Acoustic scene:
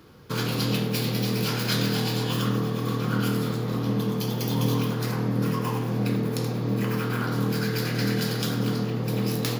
restroom